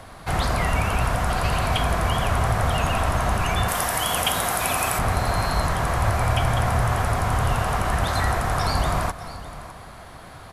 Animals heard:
American Robin, Gray Catbird